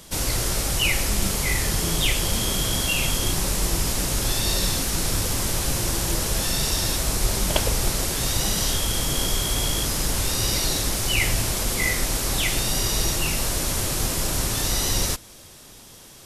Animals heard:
Streaked Saltator, unidentified bird